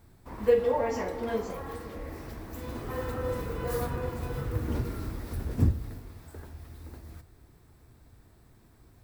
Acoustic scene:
subway station